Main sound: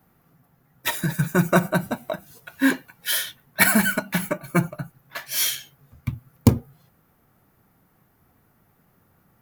laughter